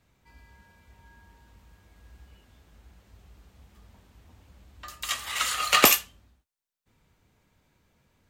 Sword being taken from scabbard
Sound effect of a naval sword being removed from scabbard.
metal, owi, Sword, scabbard, sfx